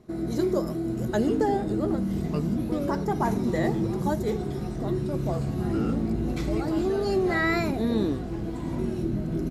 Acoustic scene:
restaurant